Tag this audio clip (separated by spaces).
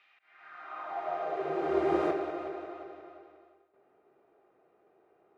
wavosaur trance rave reaper effect electronic made project uplift sound used club recorded reverb delay ping-pong house pan panning dance ahhhhhhh my synth1